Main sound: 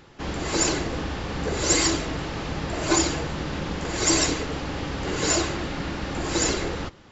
slide rail